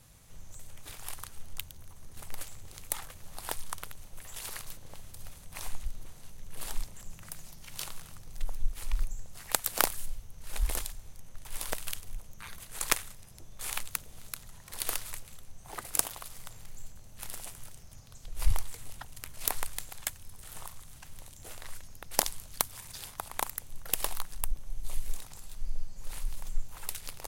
footsteps in woods
The sound of footsteps crunching a wooded area. I walked at a casual pace and recorded the underbrush snapping and cracking. Recorded in Georgia at the Blankets Creek hiking and biking area.
crunching, trot, forest, footsteps, zoom, wood, walk, walking, wave, woods, twigs, pace, footstep, hiking, h4n, underbrush